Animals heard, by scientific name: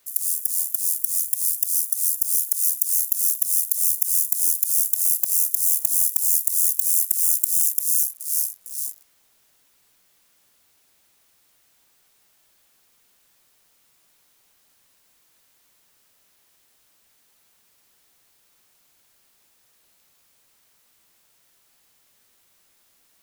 Chorthippus mollis